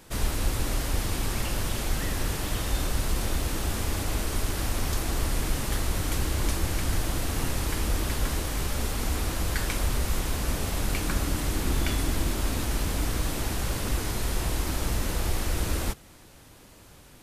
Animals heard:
Black-headed Grosbeak